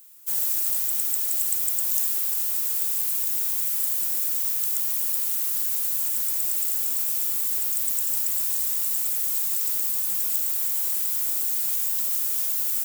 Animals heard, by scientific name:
Decticus albifrons